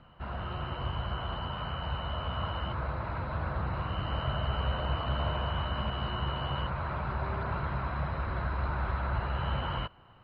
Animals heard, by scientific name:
Oecanthus niveus